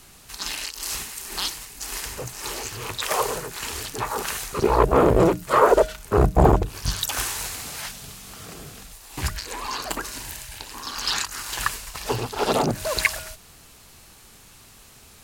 20180429 Squeezing a big, wet sponge
gurgle, monster, onesoundperday2018, slime, sponge, squash, vocal-like, water, wet